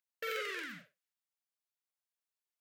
Similar to "Attack Zound-01" but lower in pitch. This sound was created using the Waldorf Attack VSTi within Cubase SX.